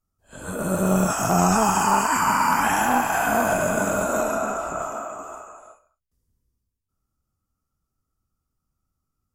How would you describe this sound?
This clip contains a single zombie groan. This was created using audacity.